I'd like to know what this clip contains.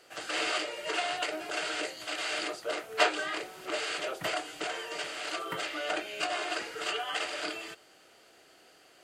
Tunning Radio
This recording contains sounds typical for tunning a radio as a noise voices...